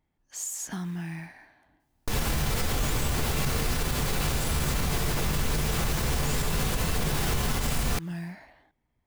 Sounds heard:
whispering, human voice